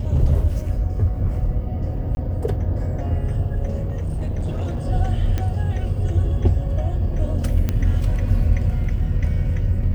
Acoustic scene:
car